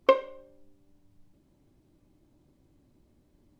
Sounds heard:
bowed string instrument, musical instrument, music